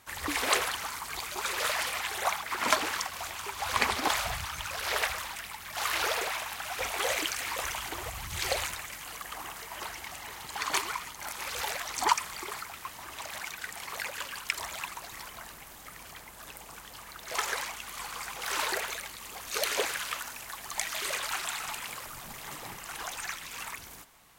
Pienet aallot rantaan, liplatus / Small waves on a sandy beach, nearby lap of waves
Pienet laineet lyövät hiekkarantaan, liplatusta. Lähiääni.
Paikka/Place: Norja / Norway / Olderdalen
Aika/Date: 10.05.1979
Field-Recording, Finland, Finnish-Broadcasting-Company, Lapping, Luonto, Nature, Ranta, Shore, Soundfx, Suomi, Tehosteet, Vesi, Water, Yle, Yleisradio